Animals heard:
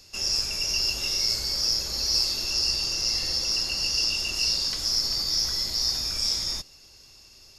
Hauxwell's Thrush, Thrush-like Wren